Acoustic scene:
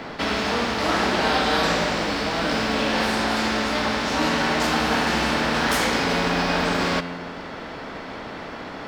crowded indoor